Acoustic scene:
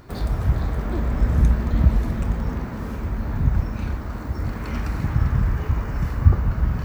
residential area